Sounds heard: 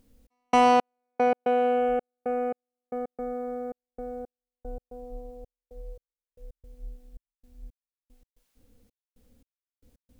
keyboard (musical), musical instrument, music